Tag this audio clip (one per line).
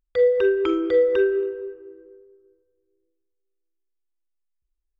bus
transportation
stations
busses
station